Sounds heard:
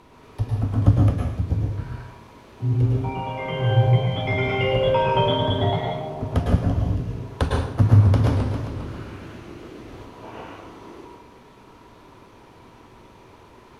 keyboard typing, phone ringing, vacuum cleaner